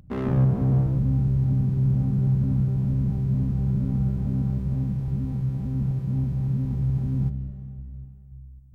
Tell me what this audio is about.
Space Pad
Created by layering strings, effects or samples. Attempted to use only C notes when layering. Strings with layered synth, bass, and a kind of sci-fi pulse.
Bass, Effect, Layered, Sci-Fi, Strings, Synth